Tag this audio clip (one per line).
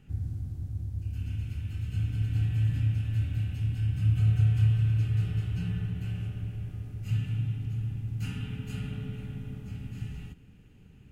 metal
bass
drone
scrape